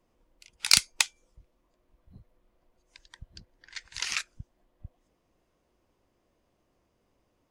Mono recording... reloading an 8mm Valtro mod AP92 Army replica pistol. In order the sounds are: Pulling back the slide, pulling out the mag, placing the mag into the pistol, releasing the slide, pulling the trigger, pulling back the hammer, second trigger pull.
gun, magazine, pistol, reload, trigger, weapon